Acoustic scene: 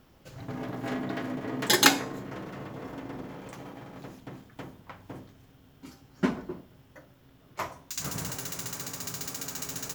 kitchen